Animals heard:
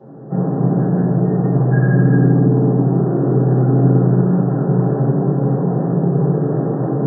Veery, Wood Thrush